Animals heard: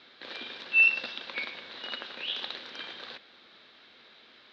Iiwi